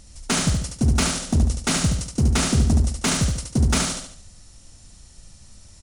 pants loop
loop beat drum
drum, loop